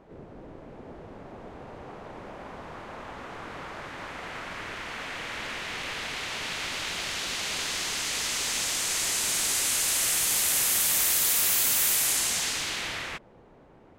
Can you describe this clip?
Sweep (Centre to wide Pan)
White noise sweep, starts at the centre of the stereo field, then pans out wide.
Sweep, Whoosh